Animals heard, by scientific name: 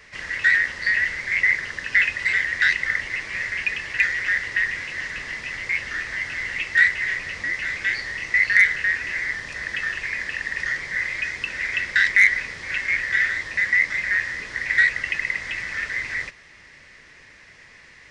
Boana bischoffi, Boana leptolineata, Sphaenorhynchus surdus